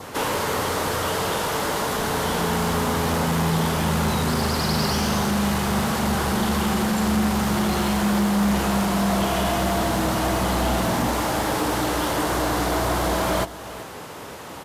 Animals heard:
Black-throated Blue Warbler, Red-breasted Nuthatch, Red-eyed Vireo